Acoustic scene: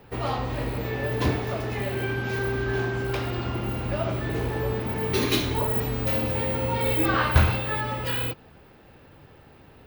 cafe